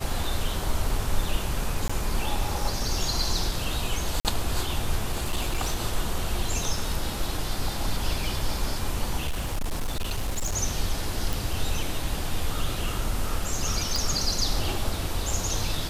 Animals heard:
American Crow, Black-capped Chickadee, Chestnut-sided Warbler, Red-eyed Vireo